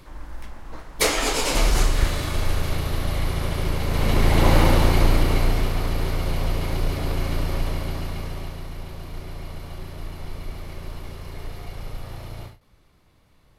Car starting, recorded from garage
A car being started. It was recorded from outside the car, standing in the garage. I believe the make is a Volvo V70 but I'm not entirely sure as it is not my car.
engine, vehicle